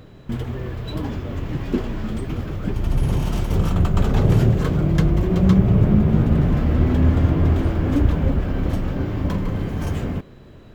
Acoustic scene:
bus